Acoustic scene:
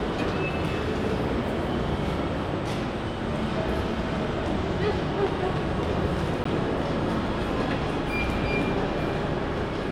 crowded indoor